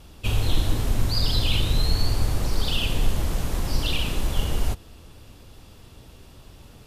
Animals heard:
Eastern Wood pewee, Red-eyed Vireo, Scarlet Tanager